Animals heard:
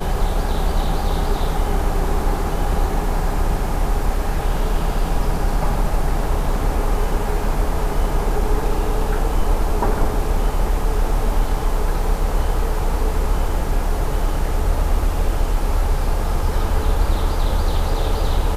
Ovenbird, Red-winged Blackbird